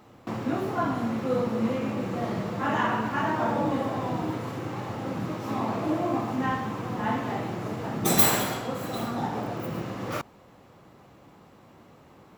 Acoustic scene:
crowded indoor